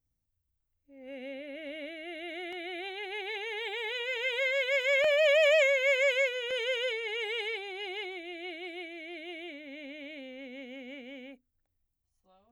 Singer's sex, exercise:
female, scales